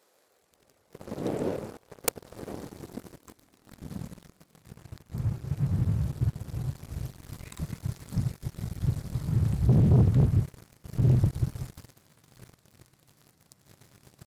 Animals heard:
Mallard